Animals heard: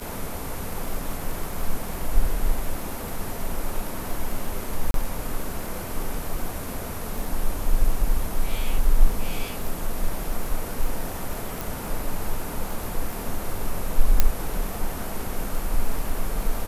Clark's Nutcracker